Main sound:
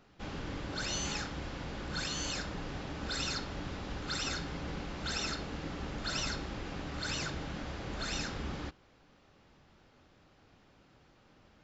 slide rail